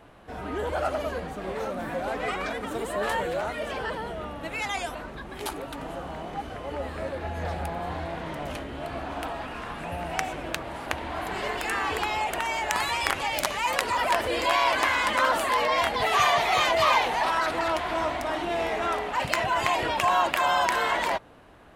besaton por la educacion 06 - canticos varios
Besatón por la educación chilena, Plaza de Armas, Santiago de Chile, 6 de Julio 2011.
Cánticos varios.
estudiantes, plaza, besaton, armas, crowd, chile